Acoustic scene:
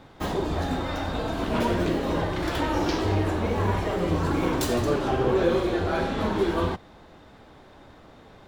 cafe